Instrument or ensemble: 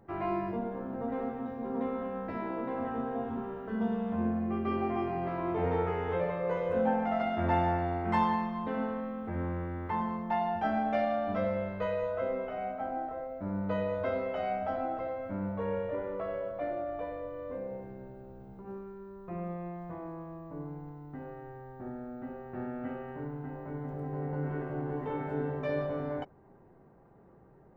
solo piano